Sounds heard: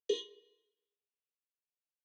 cowbell, bell